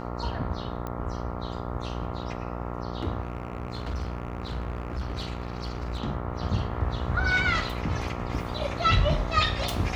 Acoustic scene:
park